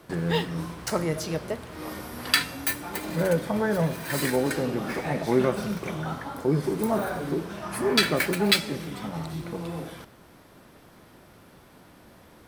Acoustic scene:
crowded indoor